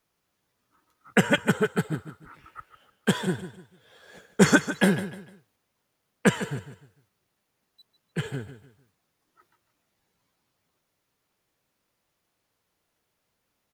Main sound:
cough